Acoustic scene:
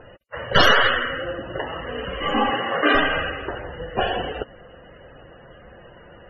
restaurant